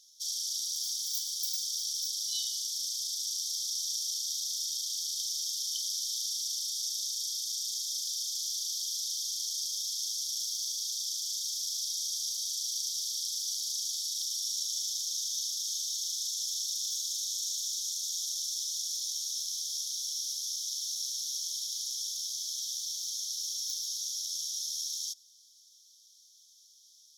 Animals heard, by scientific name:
Neotibicen lyricen